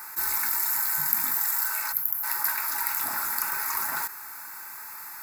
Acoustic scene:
restroom